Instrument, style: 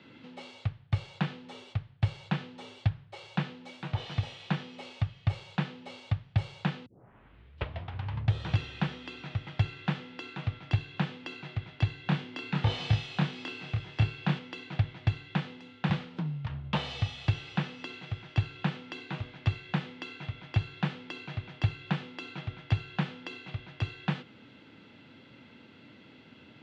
drum kit, jazz